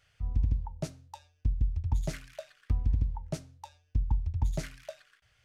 Weird Drum Loop
Bpm: 96